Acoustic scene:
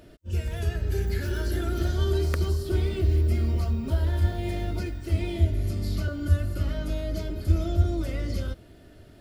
car